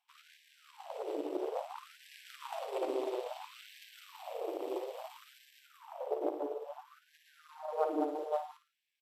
Spooky humming sound. Recorded with my Blue Yeti, EQ'd, and paulstretched in Audacity.
anxious, creepy, haunted, humming, nightmare, scary, sinister, spooky, suspense